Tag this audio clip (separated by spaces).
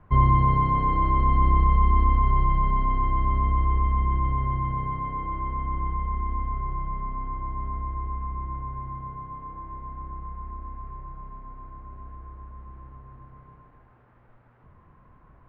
drama dramatic realization spooky suspense